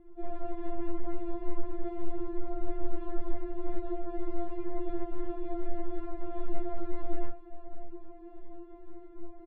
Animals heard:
Winter Wren